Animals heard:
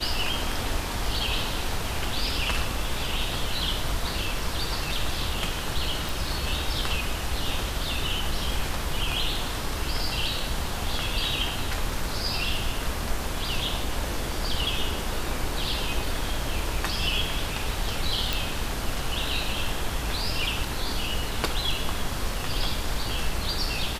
Red-eyed Vireo